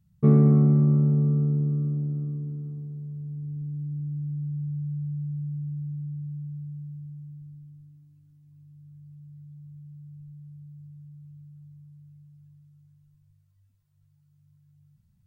Standard open D Major 7th chord. The same as D Major except the B (2nd) string which has the 2nd fret held. Down strum. If any of these samples have any errors or faults, please tell me.
7th, acoustic, chords, clean, nylon-guitar, open-chords